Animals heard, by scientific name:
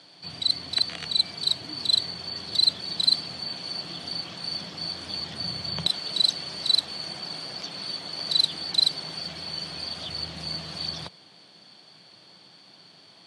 Gryllus campestris